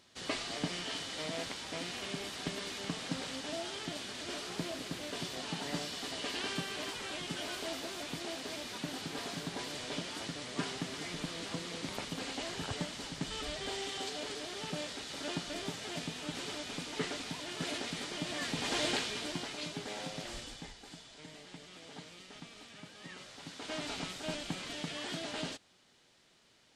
nyc loopable monowashjazz fountainperspective
Monophonic loop from ambiance recorded in Washington Square in Manhattan while a saxophonist and a drummer improvise and the fountain hosts strange modern art performers recorded with DS-40 and edited in Wavosaur.
fountain, jazz, monophonic, field-recording, washington-square, new-york-city